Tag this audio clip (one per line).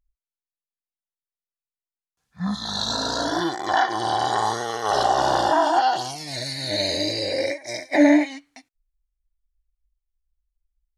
horror
monster
growl
roar
zombie
creature